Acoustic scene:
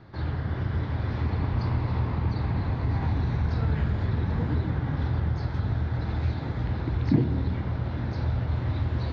residential area